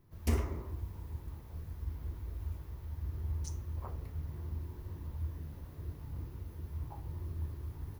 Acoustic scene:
elevator